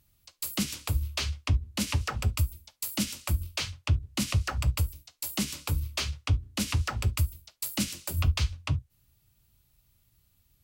This track should be appropriate for almost any modern game. The new version of the game "Hardware: Rivals" was put into mind when creating this. I liked the unique style of that game. Perhaps you can use this track for an intro. Enjoy this relaxing but pumping beat.
Made using FL Studio.
modern, 100-bpm, loop, drum-loop, funky, drum, beat